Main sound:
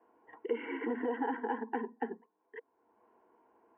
laughter